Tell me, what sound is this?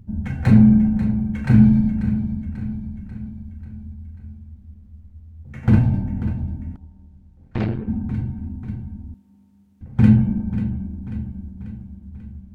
Metallic bass perc
Using a bench vise in a smithy getting bass heavy ambient sounds.
ambient, R, smithy, Roland, ntg3, bass, R26, industrial, vise, de